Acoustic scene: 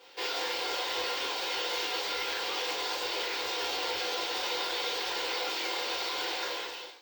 restroom